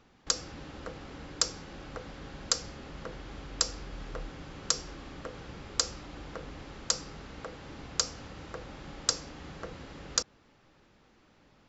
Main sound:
valve